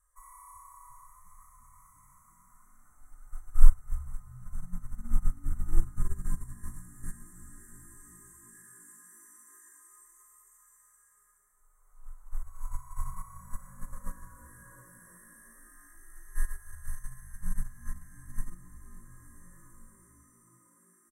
I processed a ringtone that I made with a granular resynthesis application. Ambient Grains.